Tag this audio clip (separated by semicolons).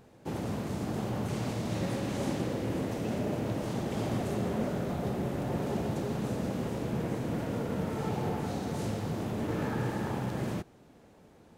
reverberation; people; church; cathedral; busy; ambience; footsteps